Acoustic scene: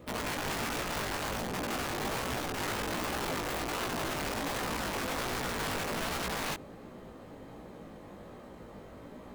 crowded indoor